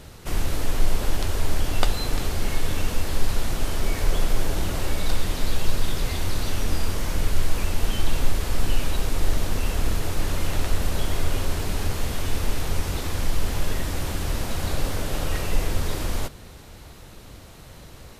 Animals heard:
Black-throated Green Warbler, Ovenbird, Red-eyed Vireo